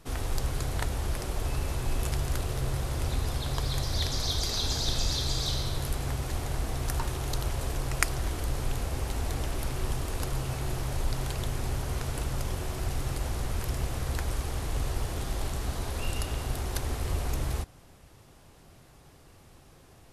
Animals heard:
Great Crested Flycatcher, Ovenbird